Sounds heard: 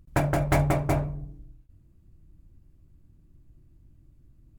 knock, door, domestic sounds and home sounds